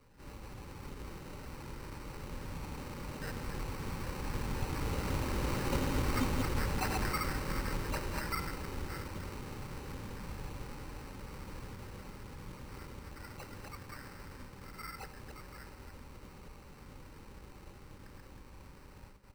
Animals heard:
African Gray Flycatcher, Fork-tailed Drongo, Gray Wren-Warbler, Yellow-breasted Apalis